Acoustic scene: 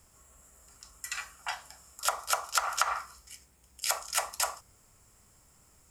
kitchen